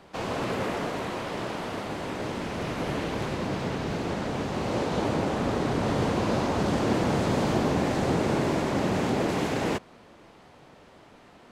Medium rolling surf coming onto the a shallow sloping sandy beach, recorded from about 10 meters from the water.